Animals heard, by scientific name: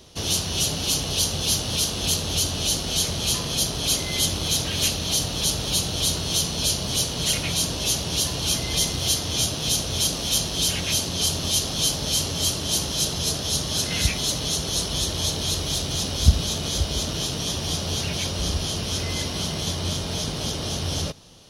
Cryptotympana takasagona